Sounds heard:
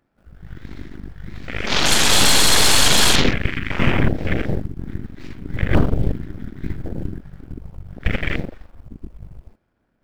wind